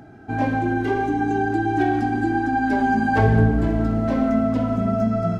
Mysterious Background Music Orchestra
Title: Mist Forest
Genre: Orchestra, Mysterious
Inspired by the Genshin Impact, this composition is best for a place that has an uneasy feeling or has a mysterious creature lurking by. This gives the listener or viewer insecurity.
atmosphere, background, music, mysterious, orchestra